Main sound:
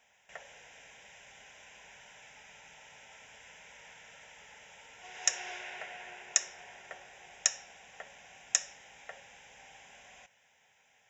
valve